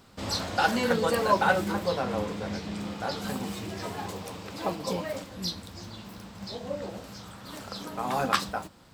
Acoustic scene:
restaurant